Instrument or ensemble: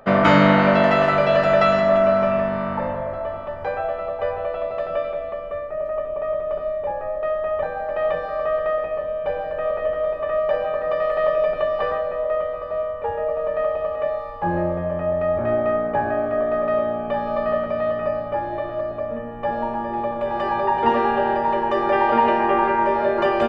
solo piano